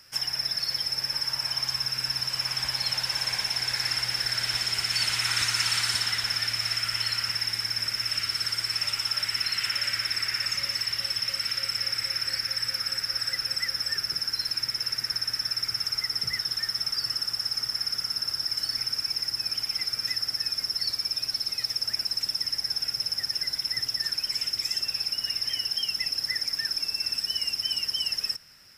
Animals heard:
Dideric Cuckoo, Klaas's Cuckoo, Red-chested Cuckoo